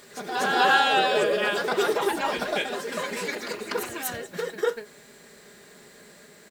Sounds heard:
laughter, human voice